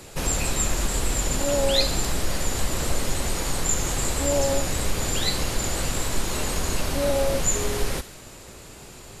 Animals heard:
Azara's Spinetail, Scrub Tanager, unidentified bird